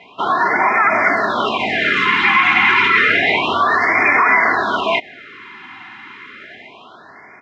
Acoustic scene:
park